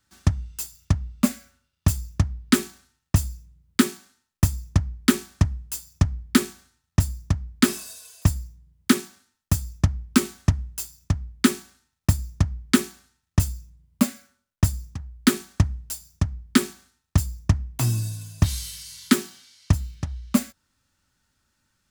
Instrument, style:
drum kit, rock